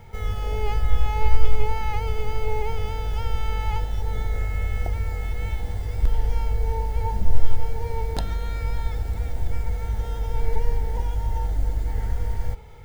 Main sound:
mosquito